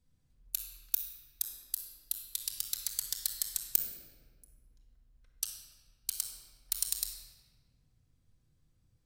Ratchet being handled, recorded with a neumann tlm103
metal, sound, studio